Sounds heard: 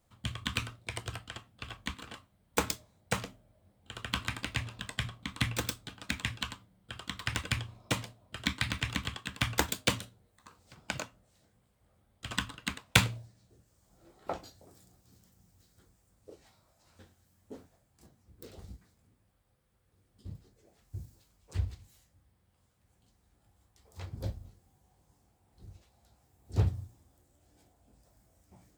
footsteps, keyboard typing, wardrobe drawer open close